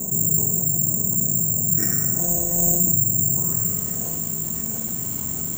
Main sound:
sniff